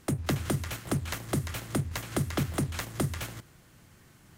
rave beat
hardcore, club, techno, dance, rave